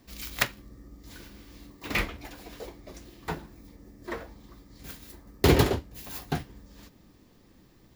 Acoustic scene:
kitchen